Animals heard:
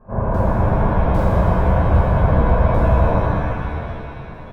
Gray Catbird